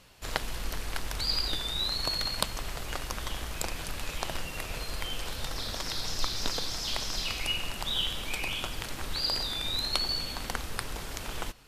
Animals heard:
Eastern Wood pewee, Ovenbird, Scarlet Tanager